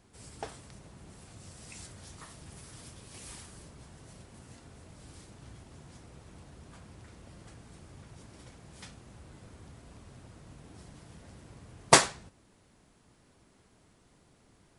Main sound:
clapping